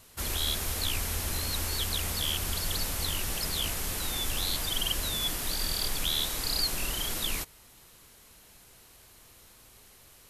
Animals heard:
Eurasian Skylark